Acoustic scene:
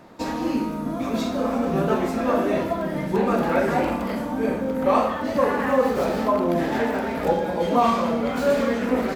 cafe